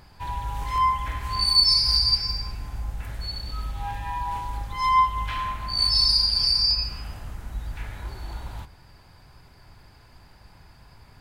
A recording of a metal windmill. You can hear the resonant sounds of a metal pole slowly going up and down, lightly rubbing on a metallic disc, changing in tempo, pitch and volume with the slight breeze that was powering the windmill.
I attached stereo microphones to the metallic structure for this recording. It is unprocessed. Recorded with a Zoom H2N